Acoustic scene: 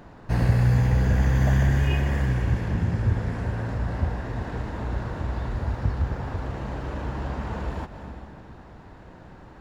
street